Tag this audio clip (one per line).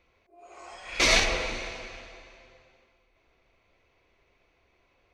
blasts
future
laser
space